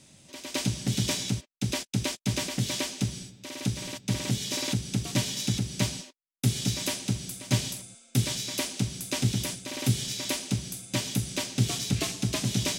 Jungle Drums based off of amen breaks
I created this drum loop based off some individual amen drum sounds I found on this site. The bpm is 140
140, tempo, Jungle, breaks, bpm, drums, amen, mutes